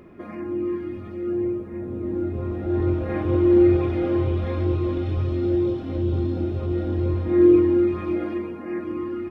Ambient Atmos Space Pad
Sampled a previous track I created. Looped 2 sections, added fx etc... Enjoy!
ambient, atmos, atmosphere, background, loop, pad